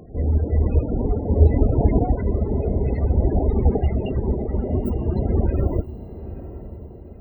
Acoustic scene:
bus